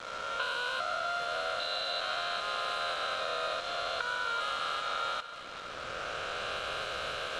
mySound GPSUK toy
Child's electronic toy
Galliard, School, toy, UK